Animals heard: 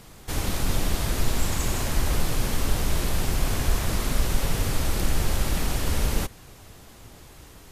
Blackburnian Warbler